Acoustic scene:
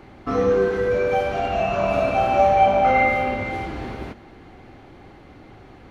subway station